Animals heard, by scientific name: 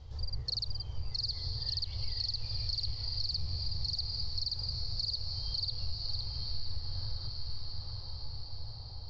Gryllus campestris